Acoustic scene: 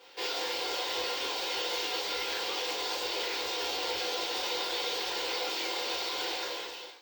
restroom